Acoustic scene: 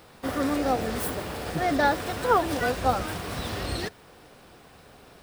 residential area